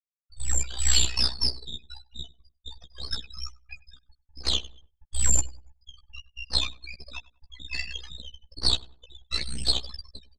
birds singing in the garden
birds singing in my garden
garden, field-recording, sparrow, birds, singing, ambient, spring, bird